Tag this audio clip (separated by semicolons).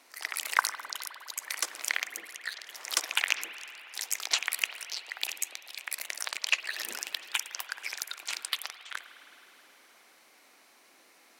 cannibal; crush; eating; haunted; creepy; flesh; food; zombie; eat; nasty; bite; horror; terror; sounddesign; meat; scary; chewing; monster; chew; dead; beast; creature; prey